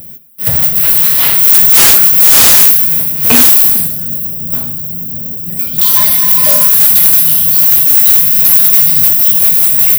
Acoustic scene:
restroom